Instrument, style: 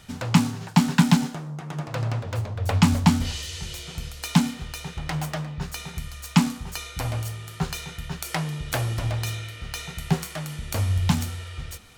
drum kit, latin